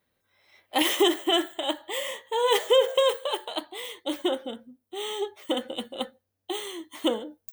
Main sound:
laughter